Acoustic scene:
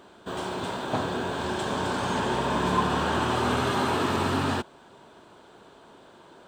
residential area